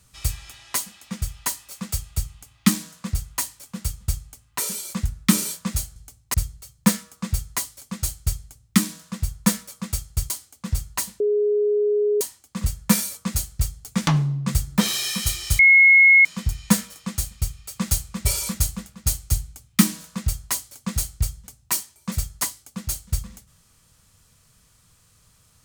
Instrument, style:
drum kit, middleeastern